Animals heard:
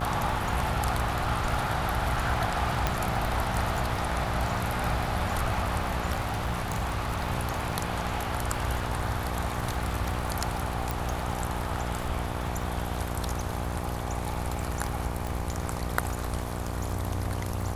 Northern Cardinal